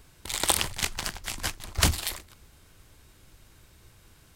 Some gruesome squelches, heavy impacts and random bits of foley that have been lying around.